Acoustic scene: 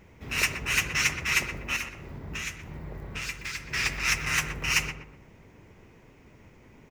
park